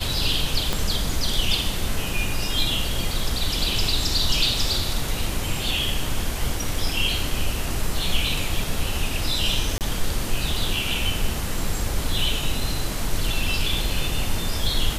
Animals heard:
Black-throated Blue Warbler, Eastern Wood pewee, Hermit Thrush, Ovenbird, Red-eyed Vireo